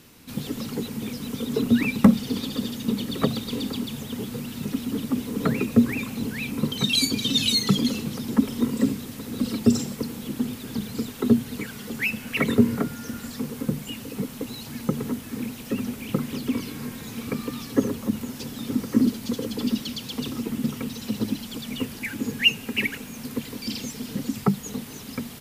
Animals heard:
Common Bulbul, Mariqua Sunbird, Scarlet-chested Sunbird, Slate-colored Boubou, White-headed Buffalo-Weaver